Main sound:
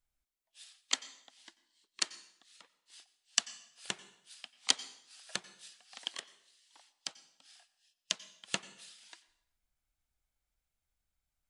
vacuum cleaner